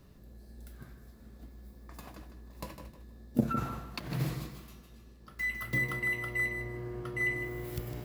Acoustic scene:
kitchen